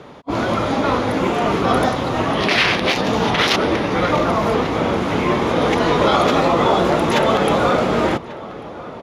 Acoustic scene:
restaurant